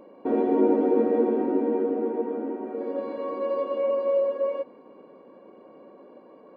KFA5 130BPM
A collection of pads and atmospheres created with an H4N Zoom Recorder and Ableton Live
atmospheric, pad, euphoric, distance, electronica, warm, melodic, calm, far, polyphonic, soft, ambience, chillout, spacey, chillwave